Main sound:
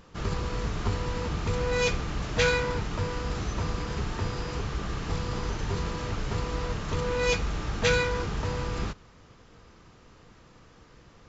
slide rail